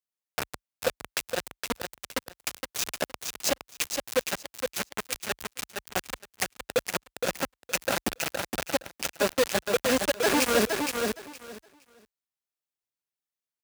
Strange vocal beat. Hope there is something usable in there.. - all done with my vocals, no processing.